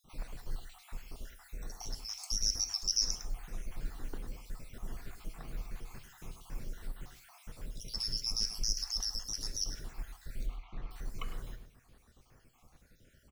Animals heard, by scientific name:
Svercus palmetorum